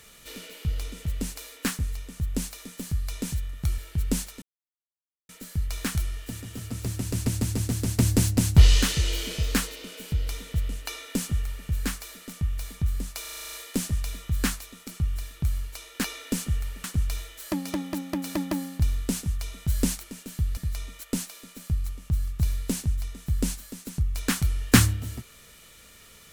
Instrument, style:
drum kit, afrocuban